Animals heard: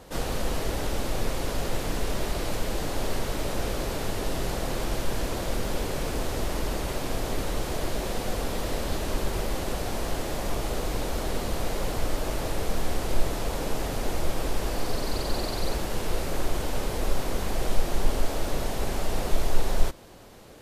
Pine Warbler